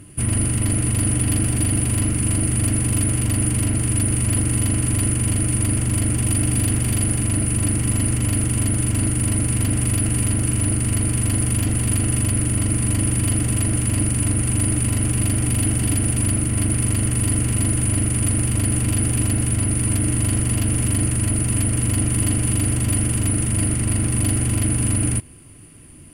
Recorded on Zoom H6. Very old fridge Океан-4 (Ocean-4) Russia.